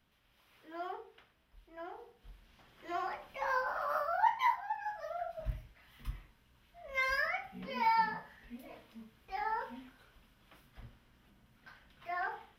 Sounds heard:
child speech and kid speaking, crying and sobbing, human voice, speech